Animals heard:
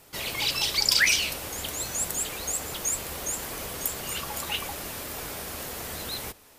Red-cheeked Cordonbleu, White-browed Sparrow-Weaver